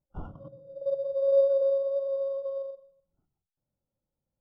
microphone feedback3
A Blue Yeti microphone fed back through a laptop speaker. Microphone held real close to invoke feedback. Sample 1 of 3, low pitch shifted down. Note that this sample has a thump at the beginning to make it sound like the microphone was dropped.